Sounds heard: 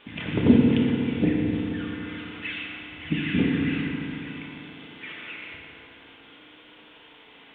bird vocalization and bird call and bird song, bird, wild animals, animal